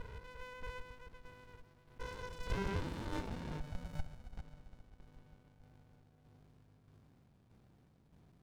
tremolo guitar delay
A small lick guitar bit which was been modulated and loads of tremolo added.
Used a marshall vintage 8080 combo with a shure sm58 miking it